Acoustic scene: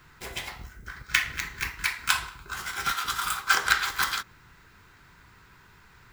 restroom